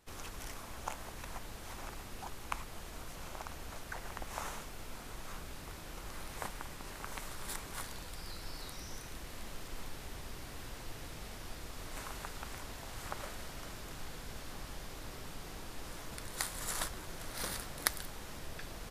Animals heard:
Black-throated Blue Warbler